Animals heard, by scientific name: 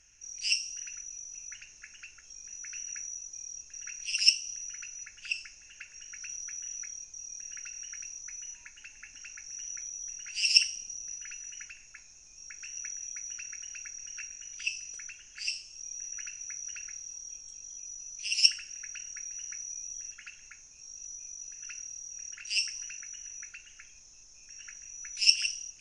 Dendropsophus minutus, Leptodactylus podicipinus